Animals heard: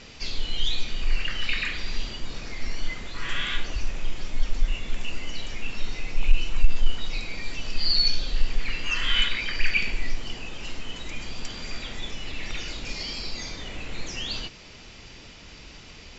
Apapane, Hawaii Creeper, Omao